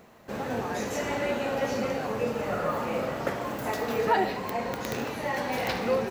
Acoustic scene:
cafe